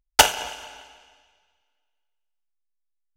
ui misc1
A small random synthy hit.